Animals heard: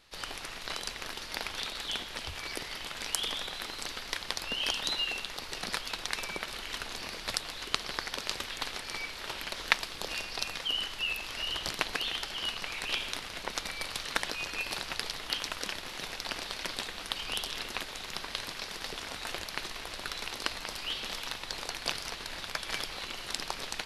Apapane, Iiwi, Red-billed Leiothrix